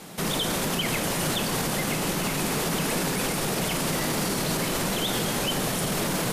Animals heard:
Black-headed Grosbeak